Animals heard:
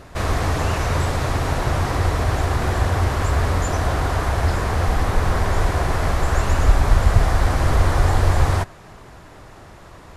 Black-capped Chickadee, unidentified bird